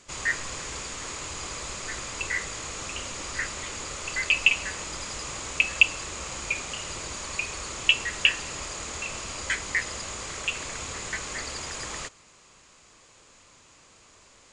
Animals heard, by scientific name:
Boana bischoffi, Sphaenorhynchus surdus